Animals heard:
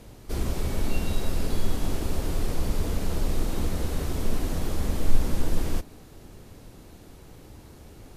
Hermit Thrush